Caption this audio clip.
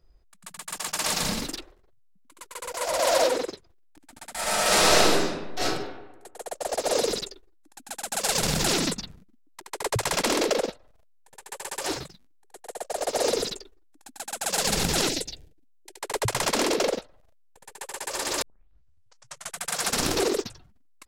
Digital Nanobot Foreplay
Two messy digital grasshoppers covered in bytes going at it binary style.
nanobot, electronic, foreplay, digital, abstract